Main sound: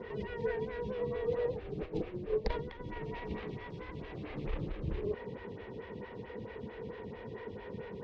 mosquito